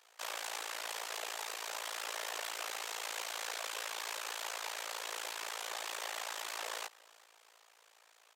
Rain, Thunder
Rain and Thunder
weather, storm, thunderstorm, Thunder